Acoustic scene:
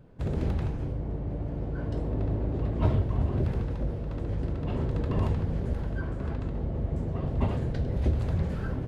bus